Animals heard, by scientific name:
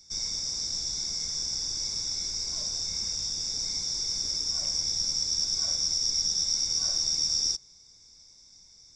Physalaemus cuvieri